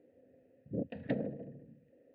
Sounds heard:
door open close